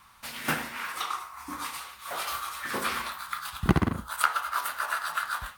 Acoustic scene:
restroom